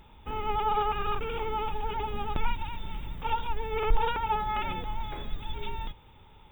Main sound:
mosquito